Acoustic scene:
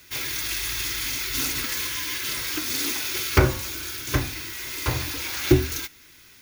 kitchen